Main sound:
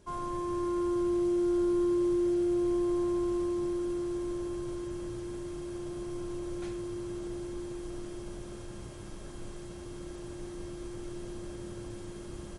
piano